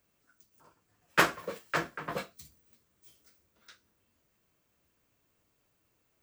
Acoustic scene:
kitchen